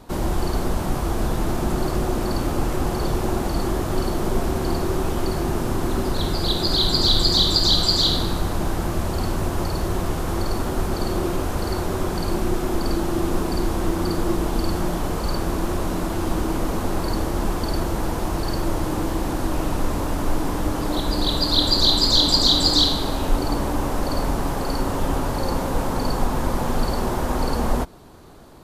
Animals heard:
Ovenbird